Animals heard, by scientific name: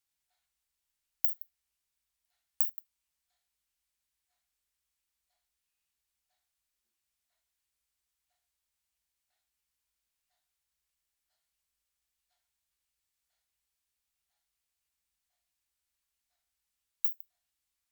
Isophya lemnotica